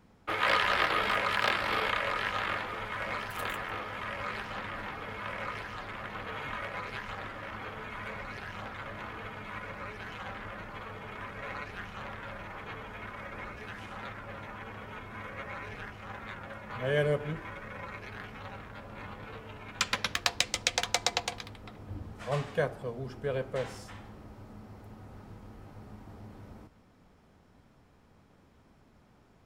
Evian casino croupier makes roulette roll "34 rouge, pair et passe". Recorded at Evian Casino at morning when the roulette salon was closed to public . mono schoeps